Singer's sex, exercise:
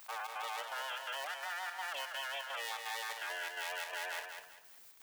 female, arpeggios